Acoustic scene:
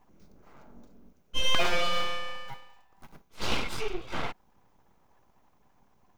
elevator